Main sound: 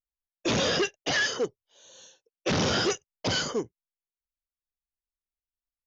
cough